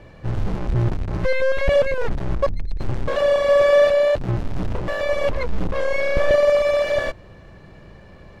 alien robot sound, sounds like its name to me, like some noise that came out of star wars or some sci fi movie anyway hope its is usefull peace!
field-recording, home-recording, pro-tools